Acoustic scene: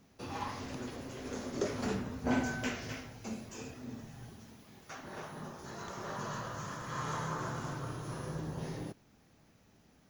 elevator